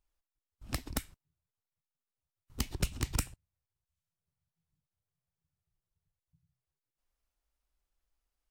YZ13bicpen
I'm simply clicking my BIC pen.